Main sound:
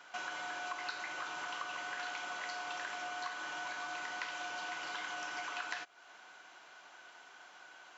pump